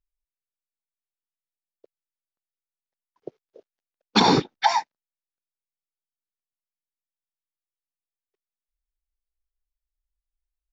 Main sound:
cough